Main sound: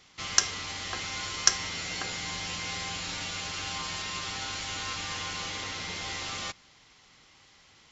valve